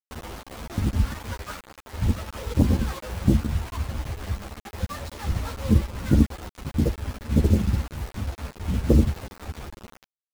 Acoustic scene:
residential area